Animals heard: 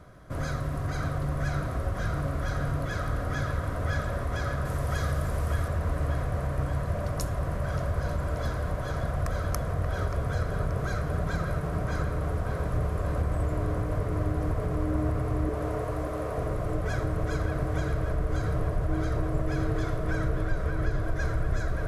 American Crow